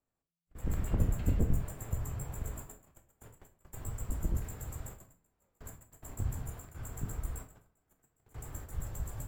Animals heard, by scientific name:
Decticus albifrons